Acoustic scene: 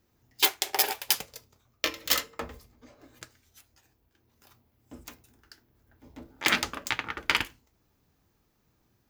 kitchen